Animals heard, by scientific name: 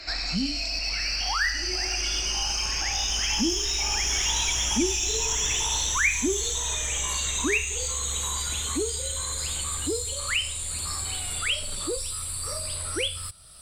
Leptodactylus fuscus, Leptodactylus labyrinthicus